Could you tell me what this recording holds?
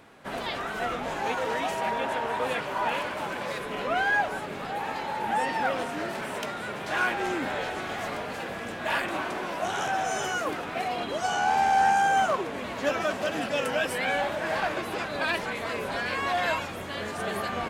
crowd ext large after parade1 moving with yelling shouting fun also good for protest Montreal, Canada
yelling, protest, fun, good, ext, Montreal, Canada, large, parade, after, crowd, shouting, also, moving